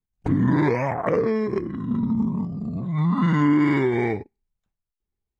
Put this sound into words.
These are all me making terrible grunting growling snorting non-words for an offstage sea creature in a play but it could be anything monster like. Pitched down 4 semitones and compressed. One Creature is a tad crunchy/ overdriven. They sound particularly great through the WAVES doubler plugin..